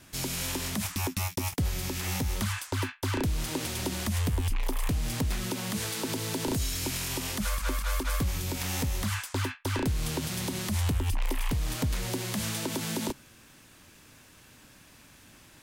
Dubstep FL Studio + Vital Test
A pretty cool totally loopable dubstep test. Made in FL Studio 20.
hard, glitch-hop, techno, dance, hardstyle, fx, dub-step, reverb, panning, sound, pan, dubstep, electro, house, echo, bounce, bomb, delay, drop, ambient, effect, club, electronic, minimal, dub, fail, rave, trance, acid